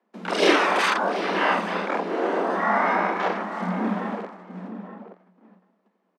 ZERILLO Alexandre 2015 2016 SatanWannaPlay
Used the same track 5 times and applying different modifications to each of them and synched the whole. I added up the pitch modifications (high-pitching and low-pithing in a various order, applying different values for each of them.
Typologie selon Schaeffer :
Continue Complexe
Masse cannelé.
Timbre métallique, sec.
Grain rugueux.
Pas de vibrato.
Abrupte explosif puis graduellement plus doux.
Variation Serpentine.
Site
satanic, satan, frightful, macabre, weird, sinister, devil, demon, foul